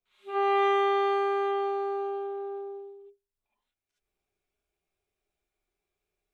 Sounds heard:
wind instrument and woodwind instrument, musical instrument, music